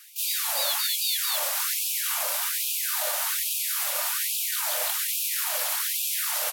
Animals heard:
Warbling White-eye